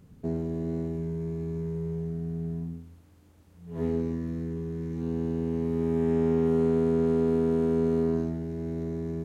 FX air in pipes-horn 090720
A horn-like sound made from air in water pipes. Tascam DR-100.
call, pipe